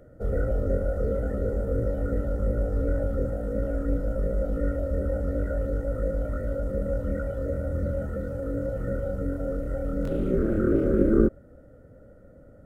spirit of the flame
This is overlayed and depitched white noise with several choruses and flanges. Around the middle of the file the flanges are in very nice harmony and creates a very pure sound.